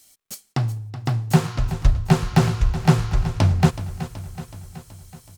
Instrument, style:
drum kit, rock